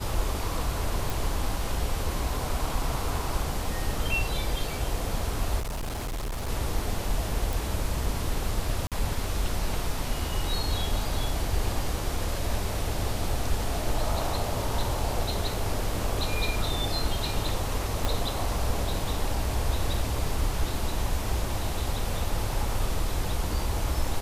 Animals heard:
Hermit Thrush, Red Crossbill